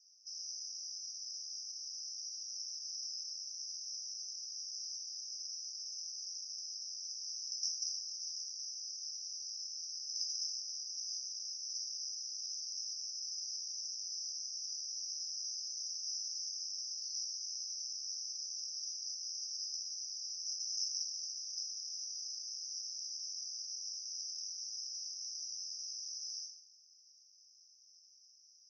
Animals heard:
Eastern Wood-Pewee, Scarlet Tanager